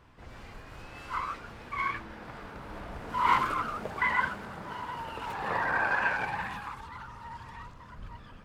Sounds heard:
car, motor vehicle (road), vehicle